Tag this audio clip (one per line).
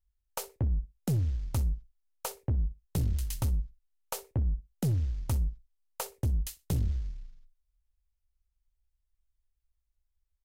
beat
drum
loop
slow
zoul